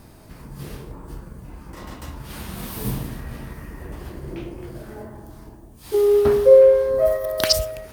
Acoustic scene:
elevator